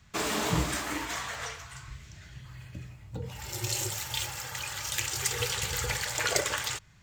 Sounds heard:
running water, toilet flushing